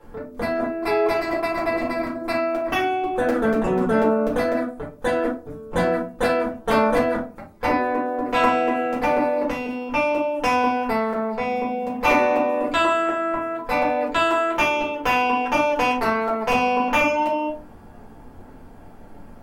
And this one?
My dad playing the guitar.
A while back, Yoshitoshi was having a remix contest for Sultan featuring Zara Taylor - "No Why", and for my submission I wanted to try adding a live interpretation/cover of the guitar loop.
So I asked my dad but he got way too carried away in all kinds of directions I didn't want to take.
But this might be useful to someone.
folk, guitar, session